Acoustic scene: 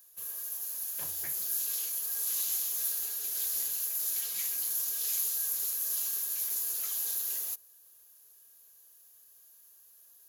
restroom